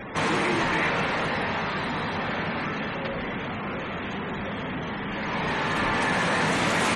Japan Tokyo Shinjuku Pachinko Noise Doors Opening
In front of a Shinjuku pachinko parlor (casino/arcade). By far not the noisiest Pachinko place I heard In Japan. Somehow this one recording has a nice spatial (stereo) effect.
One of the many field-recordings I made in Tokyo. October 2016. Most were made during evening or night time. Please browse this pack to listen to more recordings.
casio, parlor, pachinko, Japanese, noise, Shinjuku, spatial, Japan, doors-opening, chaos, arcade, cacaphony, cacophony, Tokyo